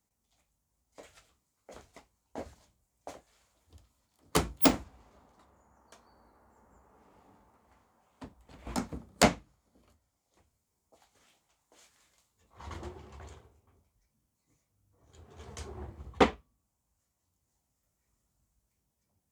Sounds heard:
footsteps, wardrobe drawer open close, window open close